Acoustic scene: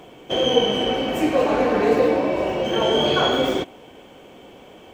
subway station